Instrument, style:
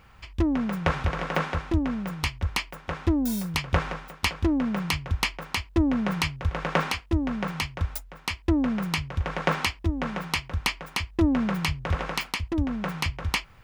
drum kit, latin